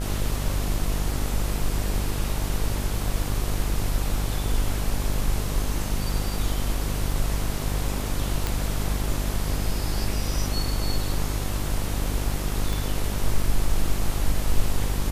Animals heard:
Black-throated Green Warbler, Blue-headed Vireo